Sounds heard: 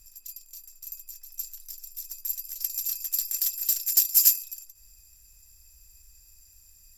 tambourine, percussion, musical instrument, music